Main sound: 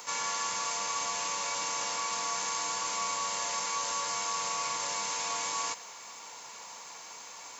pump